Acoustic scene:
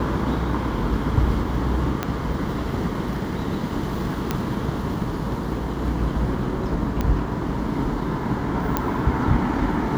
residential area